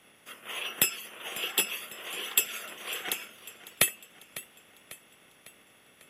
Stirring tea
mug, tea, ceramic, stirring